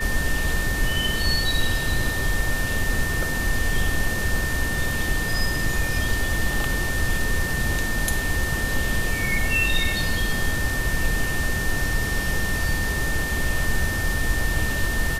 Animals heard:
Black-throated Green Warbler, Hermit Thrush